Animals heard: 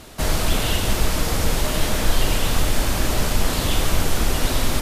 Red-eyed Vireo